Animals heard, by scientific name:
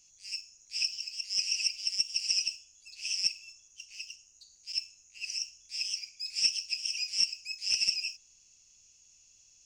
Dendropsophus minutus, Dendropsophus nanus